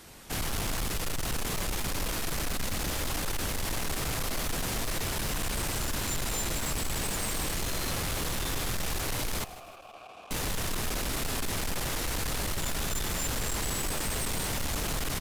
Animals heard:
Golden-crowned Kinglet, Mountain Chickadee